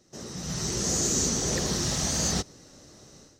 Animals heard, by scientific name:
Magicicada cassini